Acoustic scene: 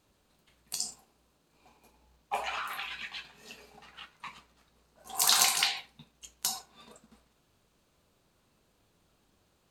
restroom